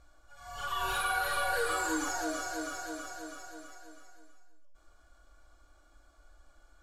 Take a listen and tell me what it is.
having a lot of fun with carla rack whysynth amsynth and zynadsubfx stacking and randomizing them